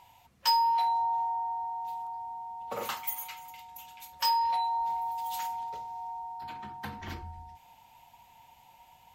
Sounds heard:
bell ringing, door open close, keyboard typing, keychain